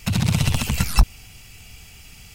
Transformer Slowdown 01
Transformer-inspired sound effect created with a contact microphone and a guitar pickup on various materials and machines.
mechanic, robot, sci-fi, movement, electric, tech, sounddesign, effect, future, technology, sound-design, sfx, digital, transformer